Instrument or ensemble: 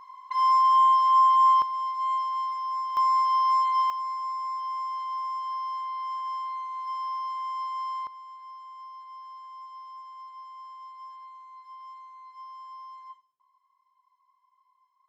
baroque alto recorder